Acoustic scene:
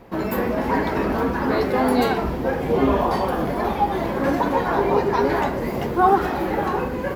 crowded indoor